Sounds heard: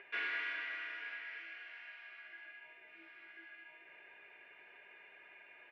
hi-hat, cymbal, percussion, musical instrument, music